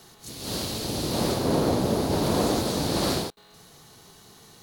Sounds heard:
hiss, water